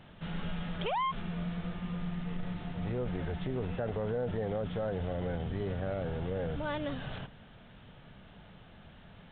Karting.CCaroya.Mayo2010.MMM.057.WormingUp
Ohhhh Fanny, so you want to race!! Well, 105kph/65MPH, 8.000rpm at main straight
engine, karting